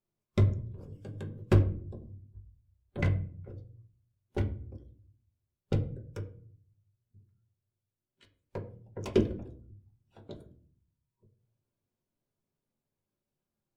Footsteps-Stairs-Wooden-Hollow-01
This is the sound of someone walking/running up a short flight of wooden basement stairs.